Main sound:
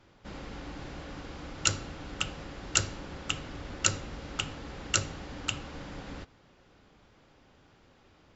valve